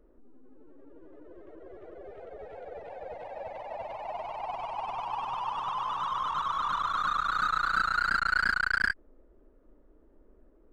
Bubble Noize
bubble, noize, digital